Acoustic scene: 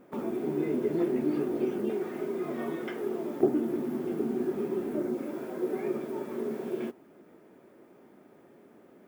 park